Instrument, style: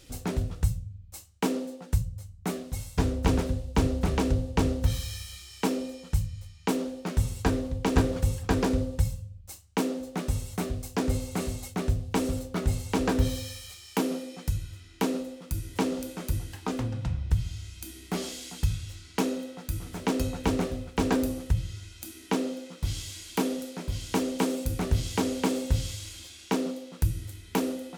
drum kit, funk